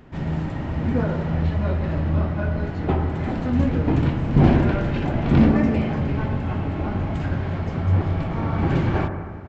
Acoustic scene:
bus